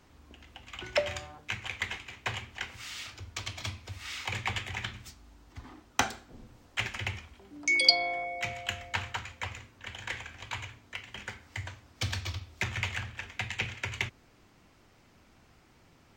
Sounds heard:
keyboard typing, phone ringing